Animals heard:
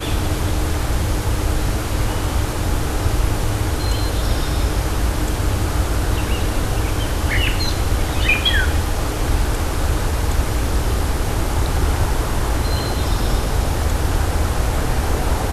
Eastern Towhee, Gray Catbird, Red-eyed Vireo